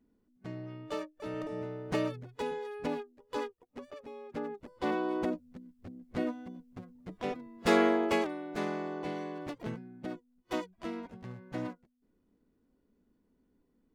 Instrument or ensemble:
acoustic guitar